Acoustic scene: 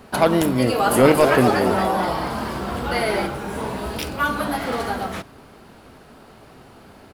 cafe